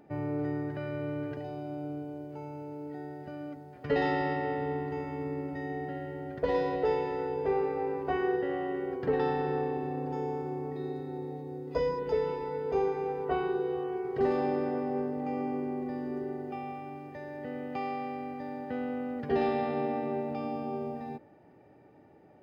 Orphan School Creek (outro)
Drenched in some nice cathedral reverb.
cinematic, electric-guitar, film, finale, melancholic, movie, outro, piano, reverb, sad, slow